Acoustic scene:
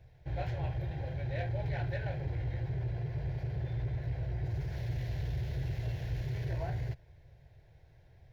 subway